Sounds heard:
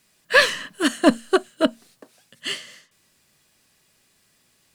giggle, laughter, human voice